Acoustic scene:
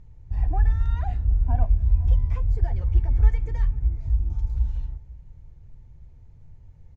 car